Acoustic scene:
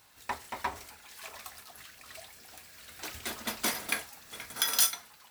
kitchen